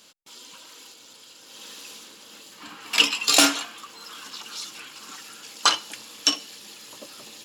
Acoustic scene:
kitchen